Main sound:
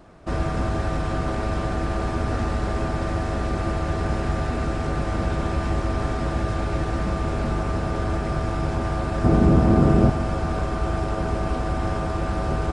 washing machine